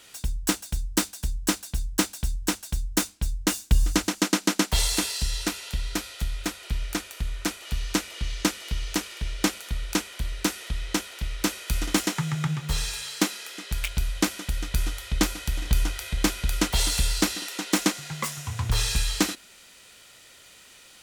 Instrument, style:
drum kit, rock